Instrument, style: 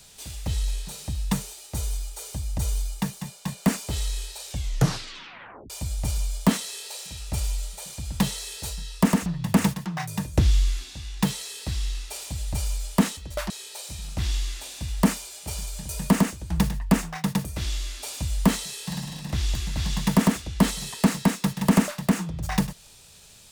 drum kit, hiphop